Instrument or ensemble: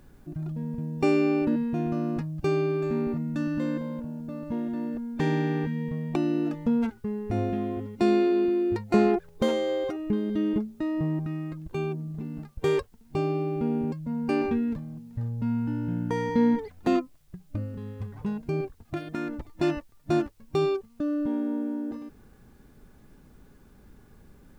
acoustic guitar